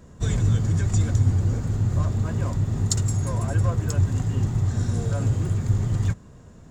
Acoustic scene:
car